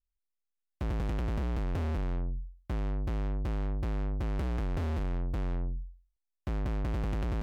8-bit Gabber Hardcore Kick
Kicks from my 8-bit inspired gabber track. Distorioneee.
rhytm, rhythmic, electronic, distorted, song, hakkuh, rhythm, hakken, techno, bassy, hardcore, 8, chiptune, eight, gabber, bits, 8-bit, distortion, bass, track, gabba, chip, 8-bits, bit, lo-fi, house, beat, electro, eight-bit, sega